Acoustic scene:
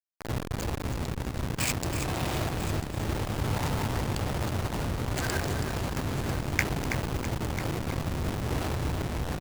park